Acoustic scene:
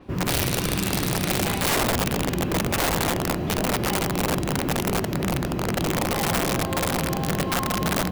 subway